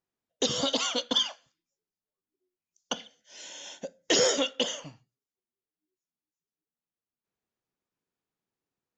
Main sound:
cough